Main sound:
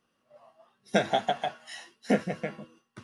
laughter